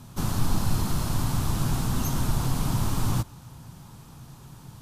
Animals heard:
Red Squirrel, Yellow-rumped Warbler